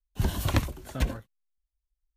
equip-item-handle-cardboard-box
10.24.16: A quick manipulation of an empty cardboard box (formerly a 12 pack of soda) that could be used as an "equip" sound effect.
drum, equip, pack, break, clothes, rip, equip-item, card-board, cardboard, foley